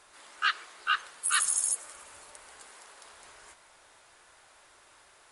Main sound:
lawn mower